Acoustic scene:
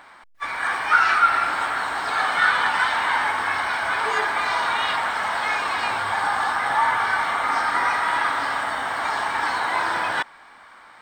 residential area